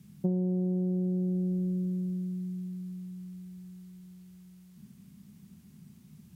These are all sounds from an electric six string contrabass tuned in fourths from the low A on the piano up, with strings A D G C F Bb recorded using Cool Edit Pro. The lowest string plays the first eight notes, then there are five on each subsequent string until we get to the Bb string, which plays all the rest. I will probably do a set with vibrato and a growlier tone, and maybe a set using all notes on all strings. There is a picture of the bass used in the pack at